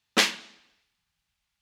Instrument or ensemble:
snare drum